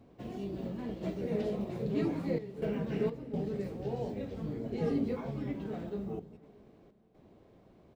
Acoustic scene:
crowded indoor